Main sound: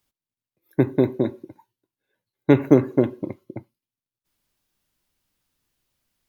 laughter